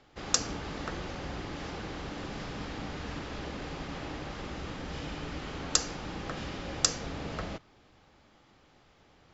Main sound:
valve